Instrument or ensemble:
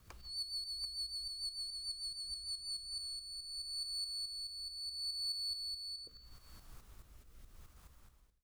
accordion